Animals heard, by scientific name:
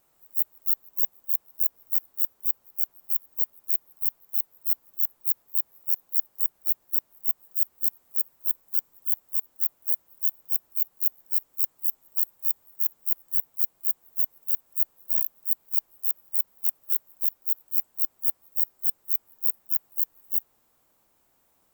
Zeuneriana abbreviata